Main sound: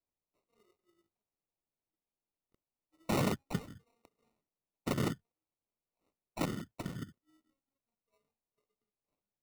cough